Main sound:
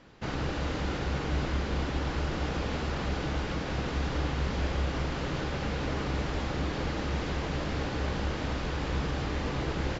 fan